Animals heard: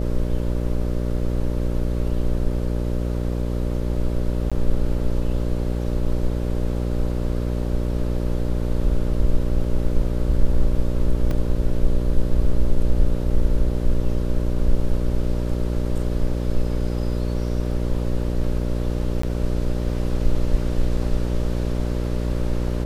Black-throated Green Warbler